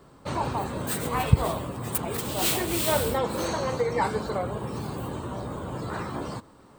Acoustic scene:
park